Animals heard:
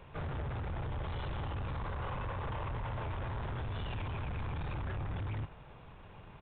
American Robin, Gray Catbird